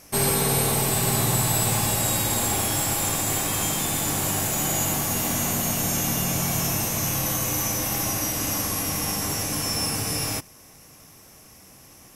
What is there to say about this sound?
washing machine (laundry machine) centrifugation
Stereo recording of a Siemens Clothes washer doing it's centrifugation.
Washing, laundry, machine, washer, centrifugation, clothes